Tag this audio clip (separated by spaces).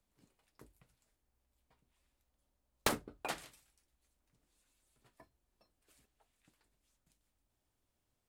wood firewood chop axe logs